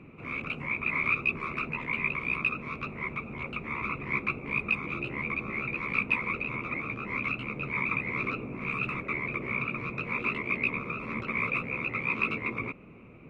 Recorded March 4th, 2010, just after sunset.